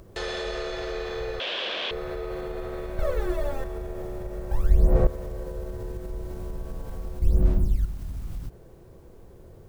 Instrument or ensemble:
clash cymbals